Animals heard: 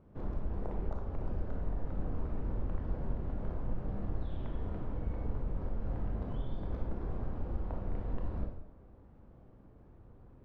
Blue-headed Vireo